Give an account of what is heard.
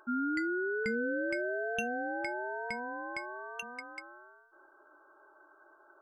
BRASSEUR Justine 2020 2021 ET
For this sound, I added a 2000Hz sinusoidal tone which I reduced the speed. I added a resonance sound that I repeated 3 times and increased the speed of the last one with a sliding stretch effect. I also added a chirping sound with an echo in the back.
supernatural, magical, mystical